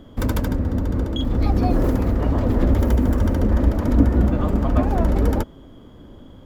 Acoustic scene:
bus